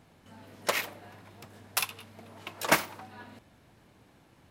20141126 cashbox H2nextXY
Sound Description: Kasse öffnen, Geld, schließen
Recording Device: Zoom H2next with xy-capsule
Location: Universität zu Köln, Humanwissenschaftliche Fakultät, HF 216 (EG, Cafeteria)
Lat: 6.92
Lon: 50.933889
Date Recorded: 2014-11-26
Recorded by: Saskia Kempf and edited by: Tim Meyer
Field-Recording, Cologne